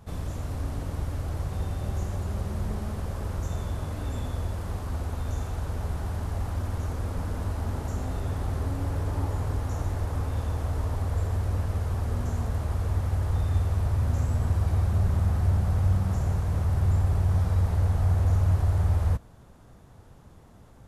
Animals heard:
Blue Jay, Northern Cardinal